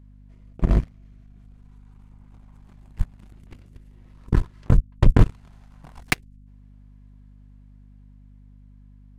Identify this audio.
rustle.box-changes 1
recordings of various rustling sounds with a stereo Audio Technica 853A
box, break, cardboard, crash, tension